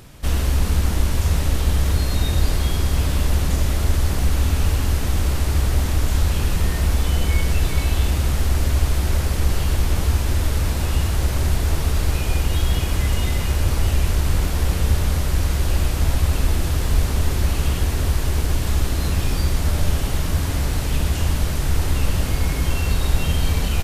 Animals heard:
Hermit Thrush, Red-eyed Vireo